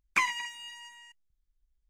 perc horn 3
the remixed samples / sounds used to create "wear your badge with pride, young man".
as suggested by Bram
printer, percussion, impresora, short